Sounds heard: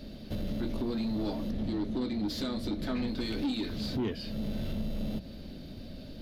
conversation, speech, human voice